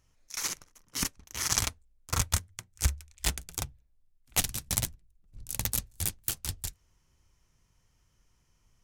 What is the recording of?
Unwinding scotch-tape. You could hear the crackle and low-frequency sound of the tape vibrations.
Mic: Pro Audio VT-7
ADC: M-Audio Fast Track Ultra 8R
scotch-tape, unwind